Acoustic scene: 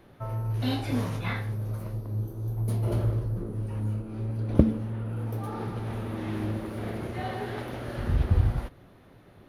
subway station